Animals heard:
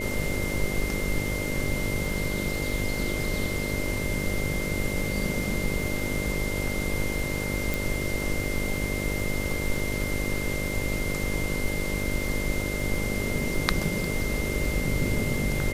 Blackburnian Warbler, Ovenbird